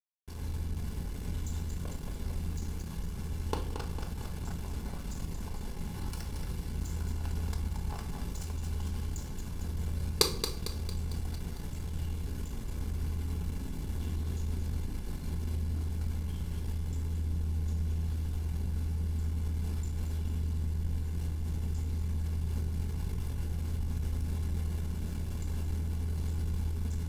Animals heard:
Blue-headed Vireo